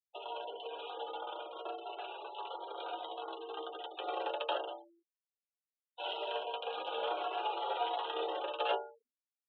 MetalScrape-Piezo
Metallic scraping sound. Contact microphone recording with some EQ.
iron, metal, metallic, scrape, scraping, steel